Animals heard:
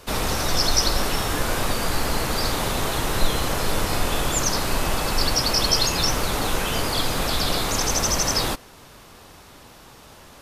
Mountain Chickadee, Red-breasted Nuthatch, Yellow-rumped Warbler